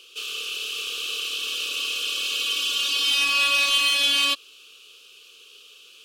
Glitch Riser
Riser made using the free digital synth Helm
Glitch, riser, rising, sampling, screech, synth, synthesizer